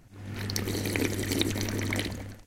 SMC student drinking water from a fountain.